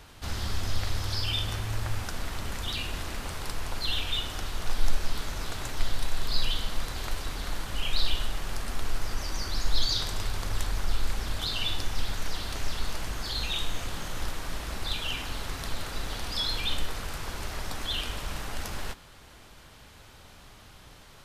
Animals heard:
Black-and-white Warbler, Chestnut-sided Warbler, Ovenbird, Red-eyed Vireo